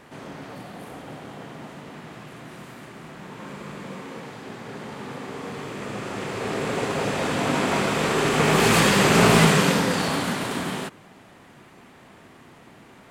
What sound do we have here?
Pedestrians and cars pass through narrow doorway to
UNESCO World Heritage Kloster Maulbronn
Recording: November 2008; Tascam HD-P2 and BEYERDYNAMIC MCE82; Stereo;